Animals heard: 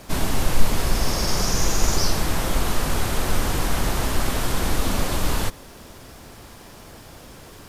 Northern Parula